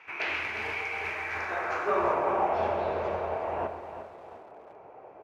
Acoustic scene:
elevator